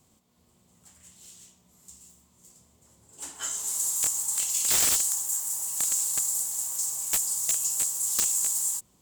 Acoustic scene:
restroom